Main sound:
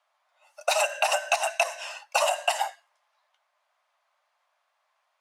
cough